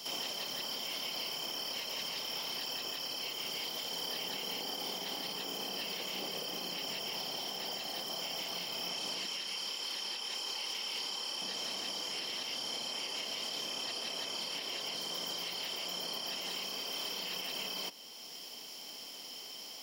So last night my dad was like "OMG TONS OF CRICKETS" and I was like "There can't be that many crickets" so I went outside and was like "OMG TONS OF CRICKETS" so I grabbed my Samson C01U condenser mic and my laptop, headed out and recorded this.
Now sadly I live in a part of city near 5 major roads/freeways, so there was bound to be quite a lot of background car noises. It's relatively minor.
Mostly crickets with some insects I don't recognize in here.
Enjoy.